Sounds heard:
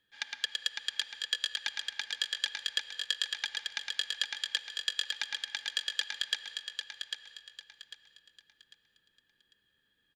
wood